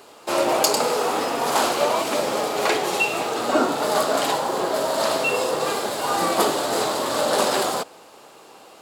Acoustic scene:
crowded indoor